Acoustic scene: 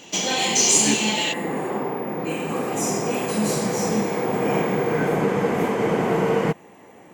subway station